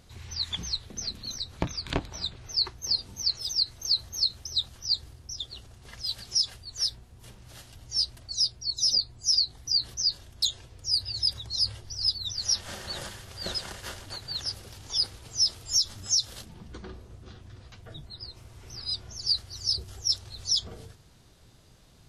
Chicks Chirp3
Bantam chicks chirping and scratching, recorded using an Olympus VN-6200PC digital voice recorder. This is an unedited file.
chick, chicken, chirp, peep, peeping